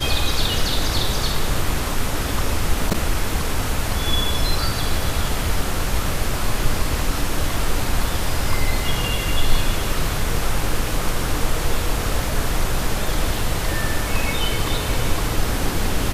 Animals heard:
Hermit Thrush, Ovenbird